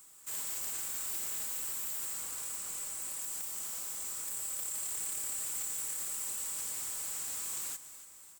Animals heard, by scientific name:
Tettigonia cantans